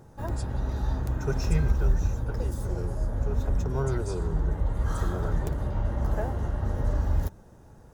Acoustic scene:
car